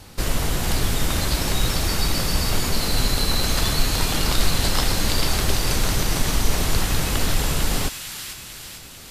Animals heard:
Golden-crowned Kinglet, Winter Wren